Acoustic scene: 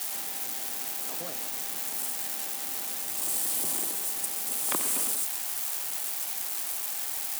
car